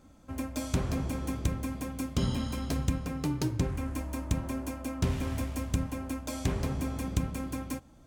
Epoch of War is a war theme looping sound with triumphant and cinematic feel to it. There are a few variations, available as Epoch of War 1, Epoch of War 2, and so on, each with increasing intensity and feel to it.
I hope you enjoy this and find it useful.